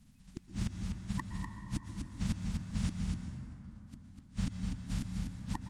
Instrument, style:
drum kit, rock